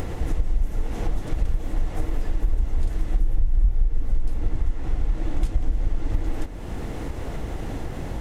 Recorded in Bangkok, Chiang Mai, KaPhangan, Thathon, Mae Salong ... with a microphone on minidisc
machines, street, temples, thailand